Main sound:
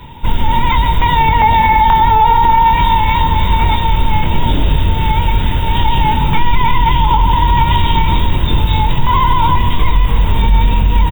mosquito